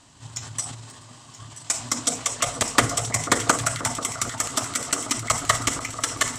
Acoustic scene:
kitchen